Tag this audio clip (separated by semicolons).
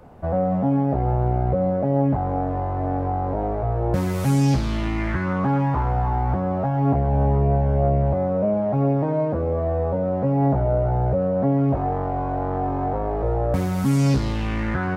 base; loop